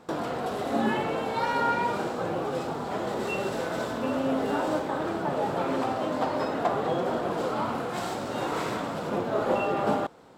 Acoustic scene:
crowded indoor